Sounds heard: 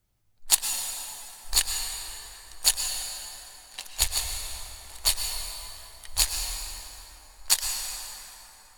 rattle